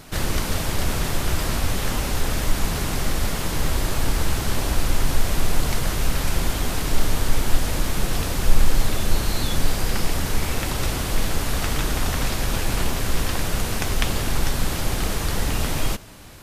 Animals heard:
Black-throated Blue Warbler